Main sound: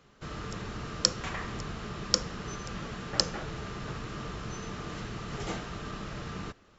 valve